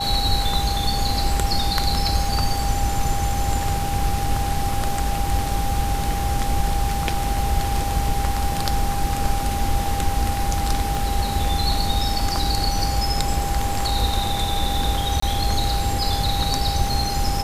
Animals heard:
Winter Wren